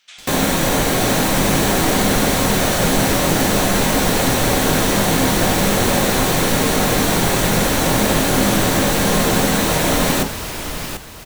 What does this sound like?
04.09.2010: about 15.40. one of my neighbours is cutting the wood inside his flat. the sound is so noisy because widows are open.now when I am uploading this sound the neighbour is still making this noise (17.00). Gorna Wilda street in Poznan.